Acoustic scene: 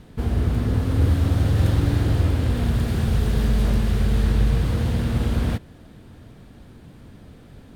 bus